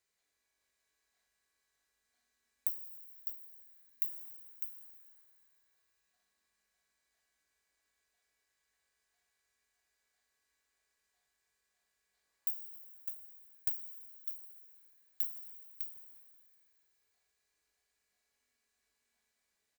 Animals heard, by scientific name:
Isophya lemnotica